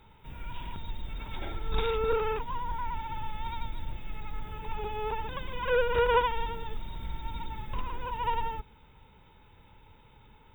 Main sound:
mosquito